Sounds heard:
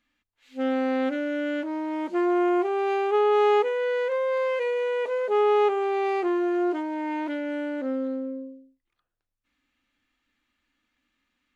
wind instrument and woodwind instrument, musical instrument, music